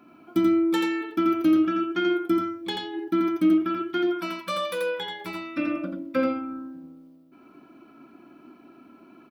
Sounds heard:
guitar, plucked string instrument, musical instrument, music